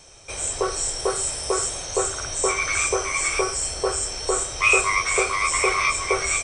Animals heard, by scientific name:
Boana albomarginata, Boana faber